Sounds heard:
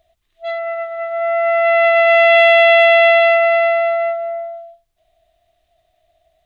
wind instrument and woodwind instrument, musical instrument, music